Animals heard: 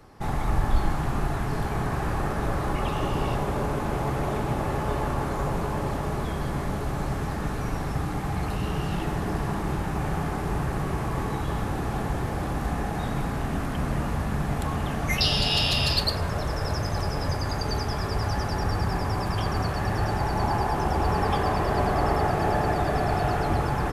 Red-winged Blackbird